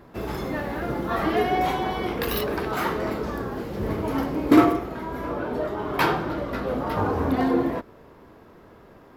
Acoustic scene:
restaurant